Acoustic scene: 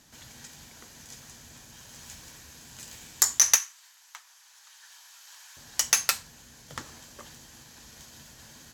kitchen